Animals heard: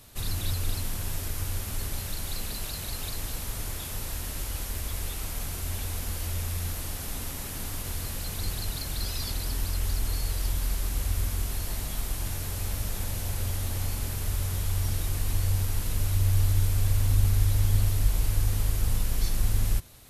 Hawaii Amakihi